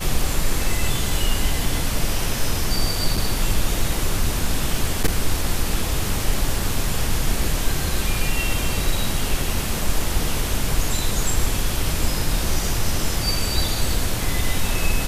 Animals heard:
Black-throated Green Warbler, Blackburnian Warbler, Blue-headed Vireo, Hermit Thrush